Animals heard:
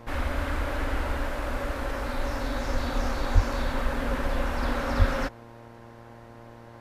Blackburnian Warbler, Ovenbird